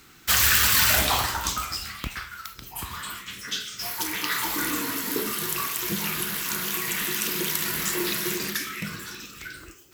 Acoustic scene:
restroom